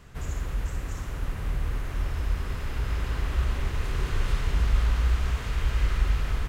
A morning, when it was still dark. A small side street in town with a
Robin singing, some cars driving over the cobbled street and a woman
walking by. Sometimes tracks like this tell a story. Soundman OKM II with the A3 device and a Sharp Minidisk MD-DR 470H recorder I used.
cars, city, cobblestones, field-recording, highheels, robin, street, traffic